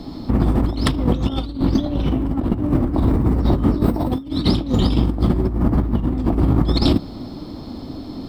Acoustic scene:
park